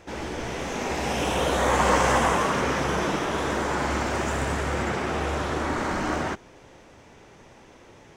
hastings traffic
The busy road where we live - traffic sounds with faint shouting
busy-road, cars, junction, traffic